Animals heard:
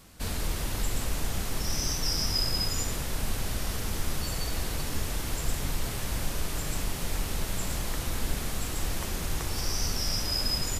Black-throated Green Warbler, Yellow-rumped Warbler